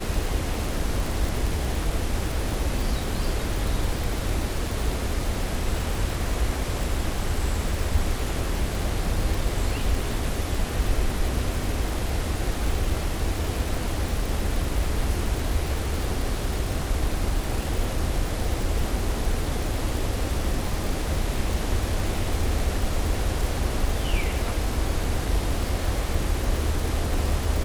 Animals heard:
Veery